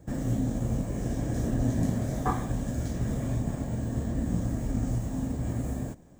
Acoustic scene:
elevator